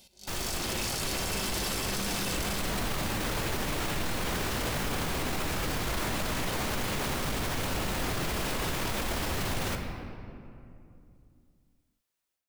Dragging a bench
field-recording, metallic, reverberation